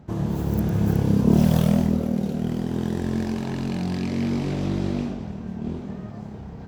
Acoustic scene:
street